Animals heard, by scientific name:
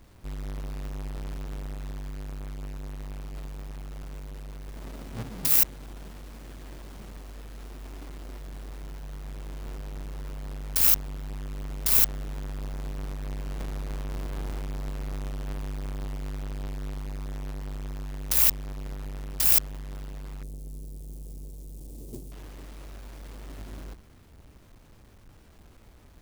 Rhacocleis germanica